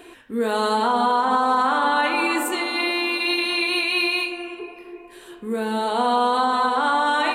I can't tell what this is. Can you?
"rising" vocal arpeggio in a minor
A clip of me singing "rising" in an A minor arpeggio. This is part of a vocal track for a song of mine.
Recorded in Ardour with the UA4FX interface and the the t.bone sct 2000 mic.
Details (for those of you who want to use this in a mix):
The original song is in A minor, 6/4 time, 140 bpm and clip fits accordingly.
rising-vocal, arpeggio, rising, female-vocal, A-minor